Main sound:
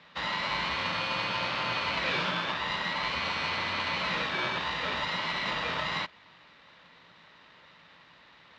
pump